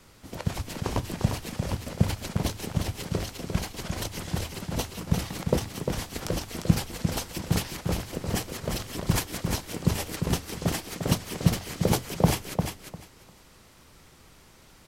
Running on carpet: dark shoes. Recorded with a ZOOM H2 in a basement of a house, normalized with Audacity.